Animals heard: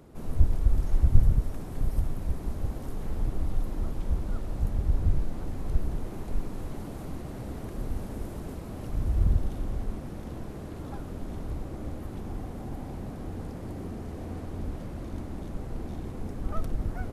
Canada Goose